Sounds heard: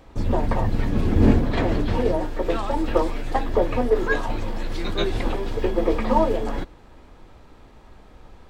subway and metro and underground, rail transport, vehicle